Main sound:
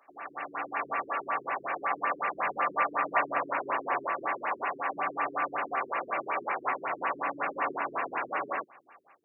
lawn mower